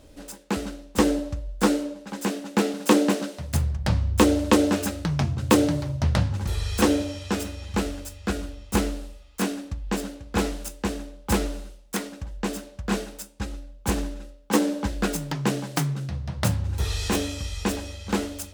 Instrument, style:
drum kit, neworleans